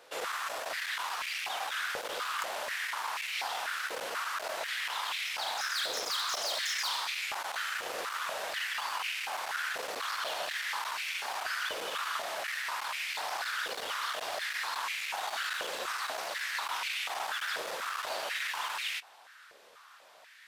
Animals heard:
Ovenbird, Red-eyed Vireo